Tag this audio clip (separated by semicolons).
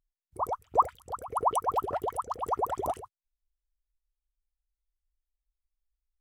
boiling; bubble; bubbles; bubbling; bubbly; liquid; potion; underwater; water